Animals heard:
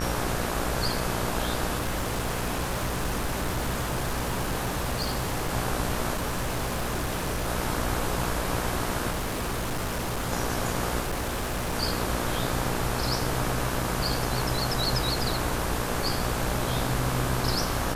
Dusky Flycatcher, Yellow-rumped Warbler